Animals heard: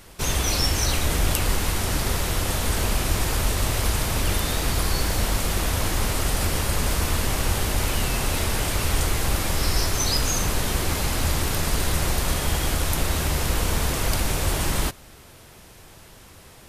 Black-headed Grosbeak, Hermit Thrush, Hermit Warbler